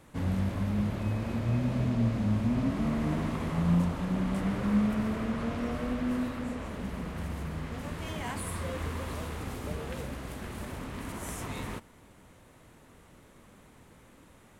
Calle 72 con 5ta - Vehiculos y voces
Grabación en la Calle 72 Kr 5ta Bogotá-Colombia
Sonidos de vehículos, transporte público y voces de peatones a las 07:16 a.m.
Field recording from Calle 72 Kr 5ta Bogotá - Colombia
Vehicles, public transport and pedestrians at 07:16 a.m
bogota, bus, field-recording, peatones, public-transport, voice